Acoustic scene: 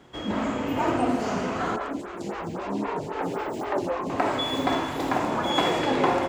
subway station